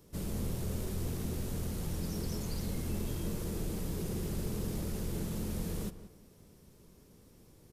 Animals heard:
Dark-eyed Junco, Hermit Thrush, Magnolia Warbler